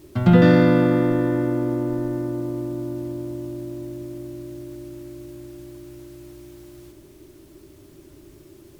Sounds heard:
guitar, plucked string instrument, musical instrument, music